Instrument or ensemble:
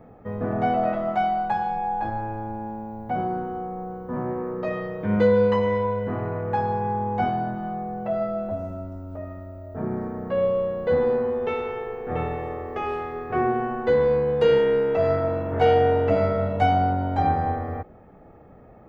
solo piano